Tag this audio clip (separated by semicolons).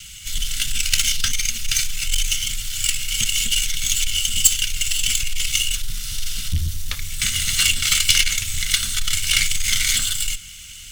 scrape; sample; Foley